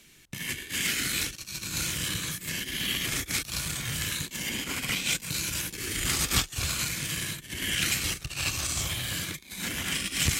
Stone scratching over rock (close up), back and forth, H6
Two sandstones scratching on each other.
Recorded in a german region named "sächsische Schweiz" on a
I used the XYH-6 mic.
Arenite, Sandstone, scraping, scratches, Nature, grinding